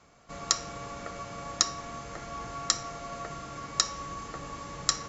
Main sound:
valve